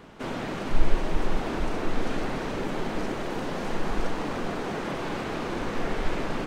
Summer Beach Storm
Ambient sound of waves on a beach during storm. August 2021. Recorded on Zoom Hn4 Pro with Rode Videomic microphone. Some wind noise despite dead cat.
Bournemouth, cliff, sea, storm, United-Kingdom, waves, wind